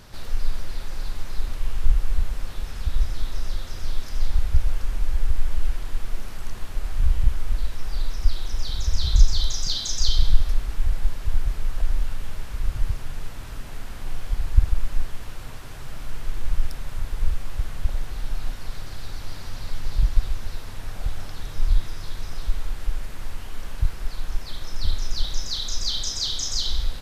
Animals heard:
Ovenbird